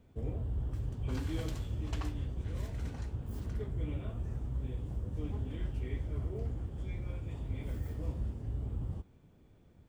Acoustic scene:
crowded indoor